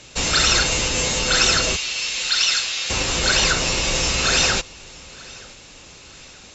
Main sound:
slide rail